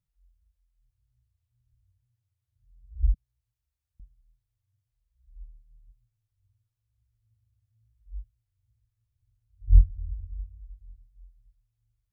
Filtered - 21432 daveincamas May 18 1980 Mt. St. Helens Eruption From 140 Miles Away
This is a filtered version of daveincamas "Mt. St. Helens Eruption From 140 Miles Away" recording. I examined the sound in a spectral analyser and filtered all the sounds that were not related to the low-frequency booms.